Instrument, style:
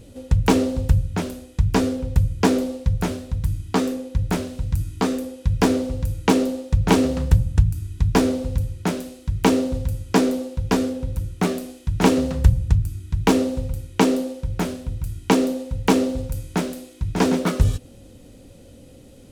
drum kit, rock